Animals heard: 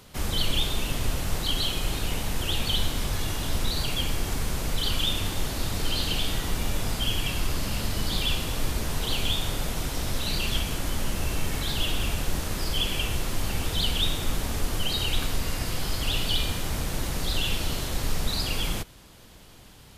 Red-eyed Vireo